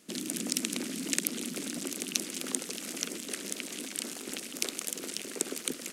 Snow falling in the Scottish borders